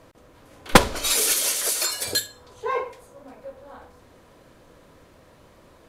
A glass door shatters and breaks
An internal back glass door shattered when the front door was opened and a gust of wind entered.
breaks, fall, smash, crash, glass, door, broken, breaking, falling, shatters